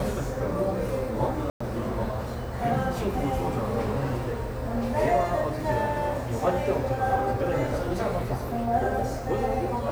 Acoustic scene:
cafe